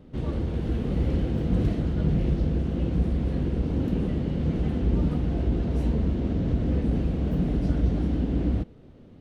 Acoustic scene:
subway